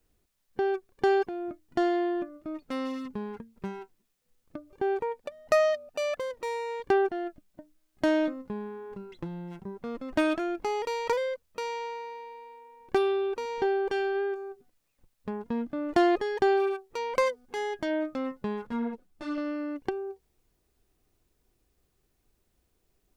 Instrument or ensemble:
acoustic guitar